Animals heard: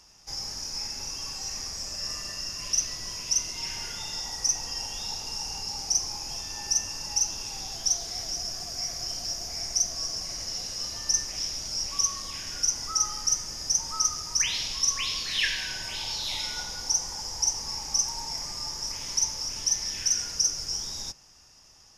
Black-faced Antthrush, Dusky-capped Greenlet, Gray Antbird, Purple-throated Euphonia, Screaming Piha, White-crested Spadebill, Yellow-margined Flycatcher